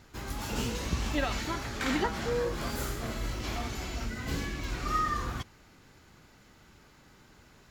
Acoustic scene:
restaurant